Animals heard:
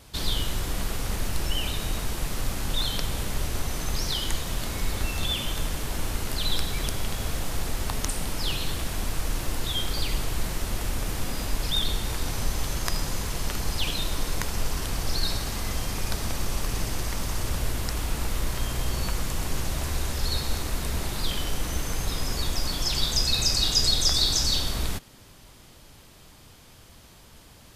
Black-throated Green Warbler, Blue-headed Vireo, Hermit Thrush, Ovenbird, Red Squirrel